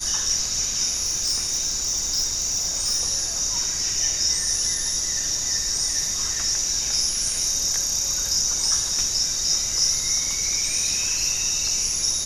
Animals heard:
Amazonian Trogon, Buff-breasted Wren, Goeldi's Antbird, Mealy Parrot, Paradise Tanager, Striped Woodcreeper